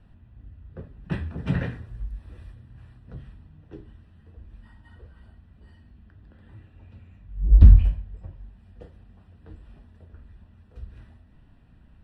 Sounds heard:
cutlery dishes, door open close, footsteps